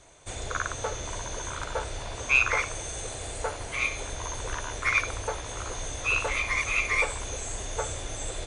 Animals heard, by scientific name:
Boana albomarginata, Boana faber, Phyllomedusa distincta